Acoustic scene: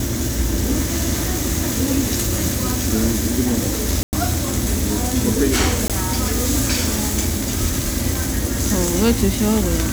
restaurant